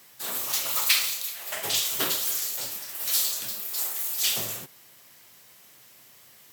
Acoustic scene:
restroom